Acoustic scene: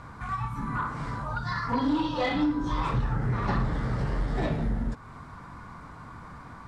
elevator